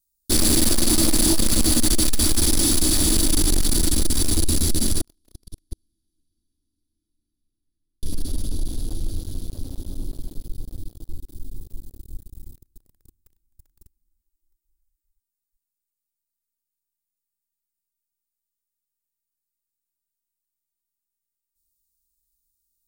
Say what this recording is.
Suspense/Horror Ambience
Made using audacity and pual stretch